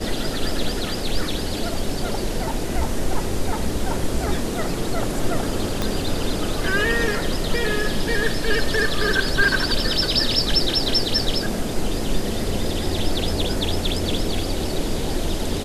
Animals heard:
Erckel's Francolin, Hawaii Amakihi